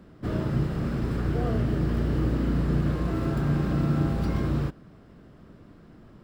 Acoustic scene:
subway